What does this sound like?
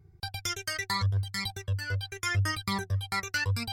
guitar, bass, loops
guitar, loops